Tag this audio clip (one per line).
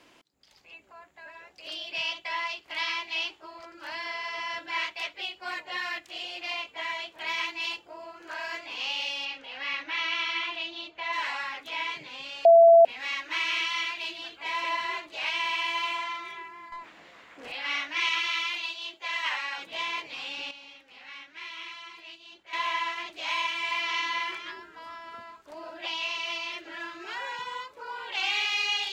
amazon
brasil
brazil
caiapo
chant
female-voices
field-recording
indian
indio
kayapo
music
native-indian
rainforest
ritual
tribal
tribe
tribo
voice